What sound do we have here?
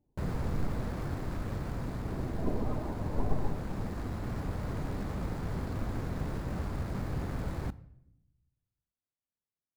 Abandoned Metro Tunnel 04
Abandoned Metro Tunnel
If you enjoyed the sound, please STAR, COMMENT, SPREAD THE WORD!🗣 It really helps!